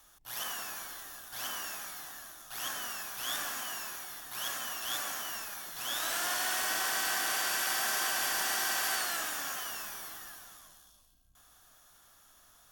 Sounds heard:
drill, power tool, tools